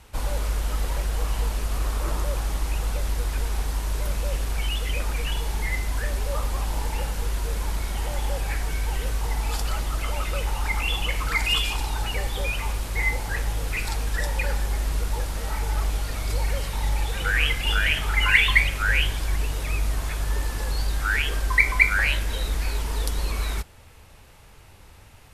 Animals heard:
Common Bulbul, Slate-colored Boubou